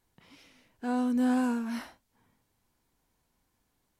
Female Voc txt Oh No
Short parts of never released songs.
If you want you are welcome to share the links to the tracks you used my samples in.
no, sing, song, voice, words